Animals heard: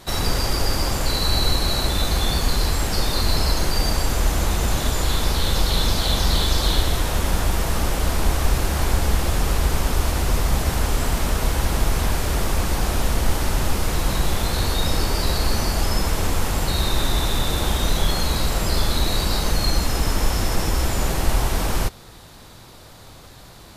Ovenbird, Winter Wren